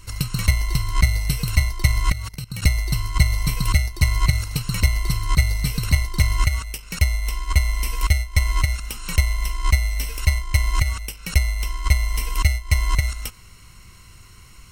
Flowers Simplistic Beats 4
The same beat processed with fx in Audacity.
cute, hip-hop, beat, clave, 808, wtf, funny, lo-fi, surreal, weird, loop, odd, roland, little, simple, rap, cowbell, freaky, breakbeat, minimal, funky, claves, 909, peculiar, rythm, eccentric